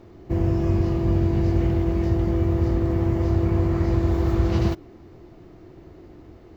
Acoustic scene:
bus